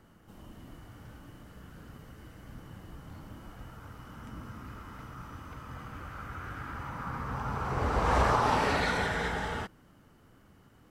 highway to hell on a bridge